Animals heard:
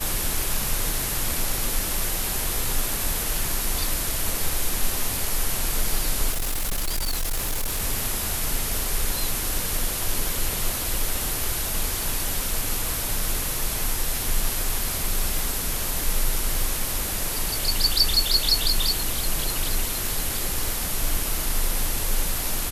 Hawaii Amakihi